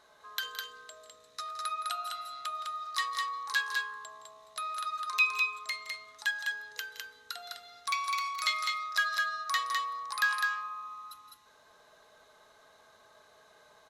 HAPPY BIRTHDAY MUSIC BOX
A hand-cranked music box mechanism extracted from the base of a tin of 'Birthday Biscuits'.
Musical-box, Hand-crank, Wind-up-and-play, Music-box